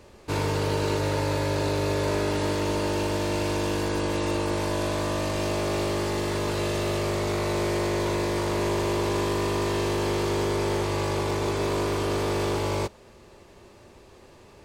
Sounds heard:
coffee machine